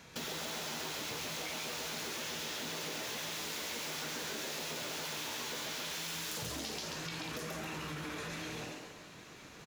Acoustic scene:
restroom